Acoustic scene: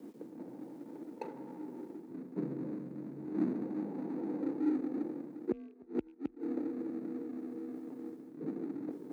elevator